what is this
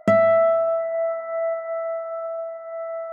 A 1-shot sample taken of harmonics of a Yamaha Eterna classical acoustic guitar, recorded with a CAD E100 microphone.
Notes for samples in this pack:
Harmonics were played at the 4th, 5th, 7th and 12th frets on each string of the instrument. Each position has 5 velocity layers per note.
Naming conventions for samples is as follows:
GtrClass-[fret position]f,[string number]s([MIDI note number])~v[velocity number 1-5]
The samples contain a crossfade-looped region at the end of each file. Just enable looping, set the sample player's sustain parameter to 0% and use the decay and/or release parameter to fade the sample out as needed.
Loop regions are as follows:
[150,000-199,999]:
GtClHrm-04f,4s(78)
GtClHrm-04f,5s(73)
GtClHrm-04f,6s(68)
GtClHrm-05f,3s(79)
GtClHrm-05f,4s(74)
GtClHrm-05f,5s(69)
GtClHrm-05f,6s(64)
GtClHrm-07f,3s(74)
GtClHrm-07f,4s(69)
GtClHrm-07f,5s(64)
GtClHrm-07f,6s(59)
GtClHrm-12f,4s(62)
GtClHrm-12f,5s(57)
GtClHrm-12f,6s(52)
[100,000-149,999]:
GtClHrm-04f,3s(83)
1-shot, acoustic, guitar, multisample, velocity